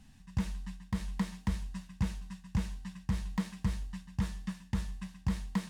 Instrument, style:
drum kit, rock